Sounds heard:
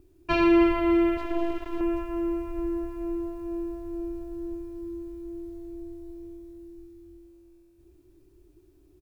piano, keyboard (musical), musical instrument, music